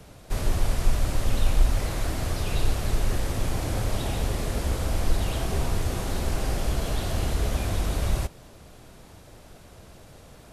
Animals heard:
Red-eyed Vireo